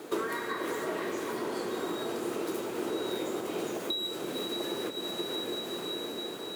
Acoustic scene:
subway station